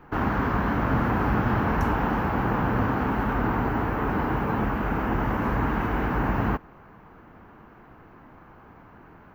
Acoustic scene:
street